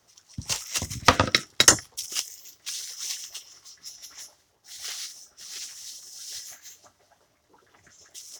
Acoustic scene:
kitchen